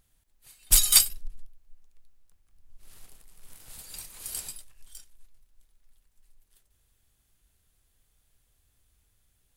Glass in Plastic Bag
A broken 'Coor's Light' pint glass in a plastic bag dropped onto a bed.
Simple.
bag, broken, dop, glass, plastic, smash